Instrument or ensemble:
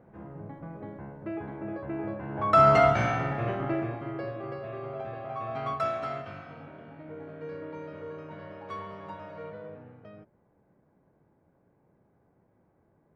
solo piano